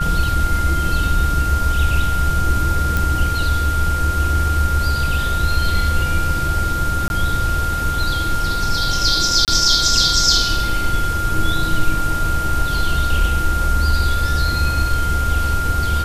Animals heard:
Blue-headed Vireo, Eastern Wood pewee, Hermit Thrush, Ovenbird